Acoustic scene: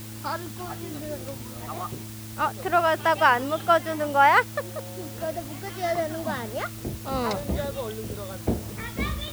park